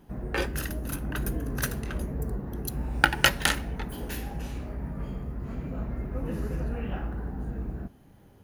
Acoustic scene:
restaurant